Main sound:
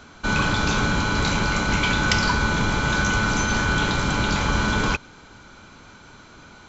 pump